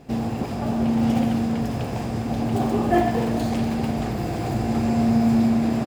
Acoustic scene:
subway station